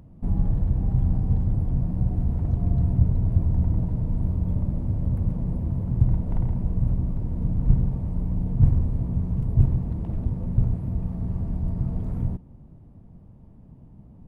Plane Landing
A very clean recording (no recognizable voices) of the moment a 737 comes in for a landing at Raleigh-Durham International Airport (RDU). You will hear the sound in flight, the landing gear go down, touchdown, and the airplane begin to taxi back to the terminal. At the very MOMENT the flight attendant keys her microphone, I cut the recording. This keeps you legally safe to use this file.
NOTE: Touchdown is at about 55 seconds in...